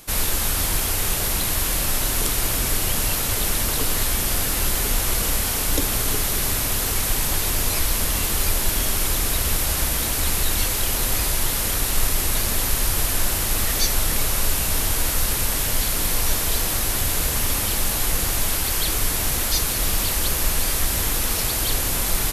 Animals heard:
Hawaii Amakihi, House Finch